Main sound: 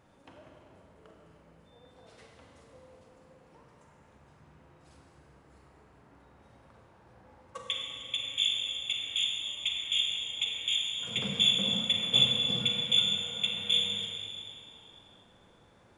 train